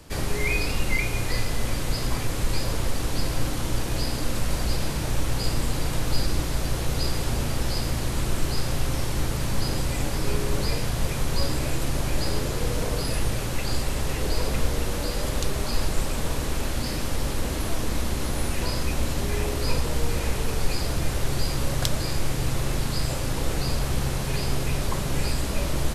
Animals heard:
White-tipped Dove, Yellow-backed Oriole